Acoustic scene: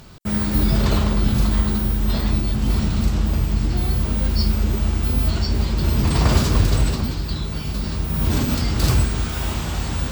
bus